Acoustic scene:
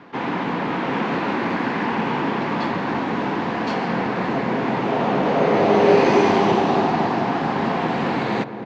street